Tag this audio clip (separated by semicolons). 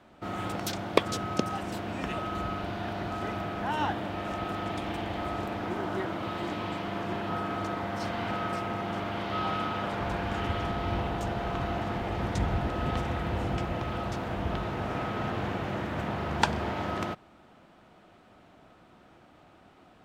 people; ambience; tennis